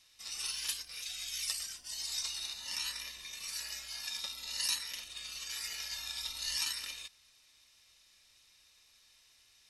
Metal Grinding-Sharpening
This sound can be used as the sound a blade being sharpened on a wet rock or some sort of grinding machine
grinding, sharpening